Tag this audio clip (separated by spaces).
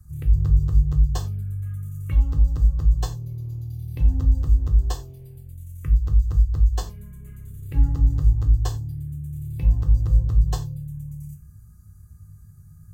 128-bpm electronic grey industrial loop sad morning music rhythmic